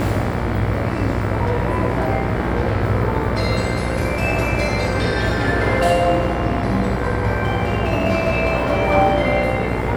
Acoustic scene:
subway station